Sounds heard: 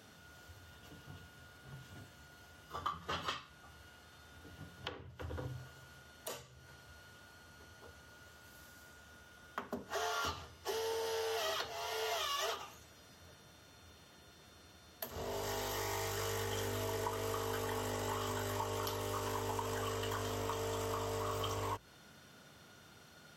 coffee machine, cutlery dishes, wardrobe drawer open close